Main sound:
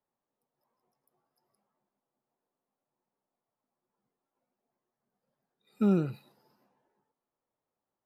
sigh